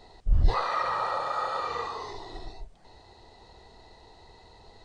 dragon roar breathy 3
Dragon sound created for a production of Shrek. Recorded and distorted the voice of the actress playing the dragon using Audacity.
creature, vocalization